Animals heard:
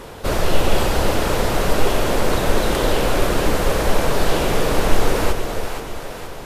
Red-eyed Vireo